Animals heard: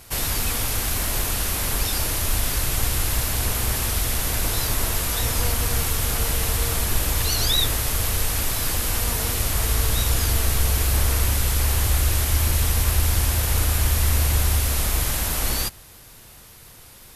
Hawaii Amakihi